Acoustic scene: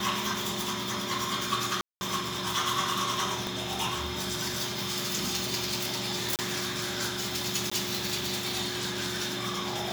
restroom